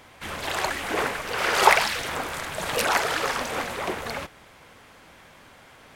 Duna River Beach ZOOM0001
vast, Nature, beach, shore, Peoples, water, Humans, waves, Wind, Spring, Ocean, River, sea, soundscape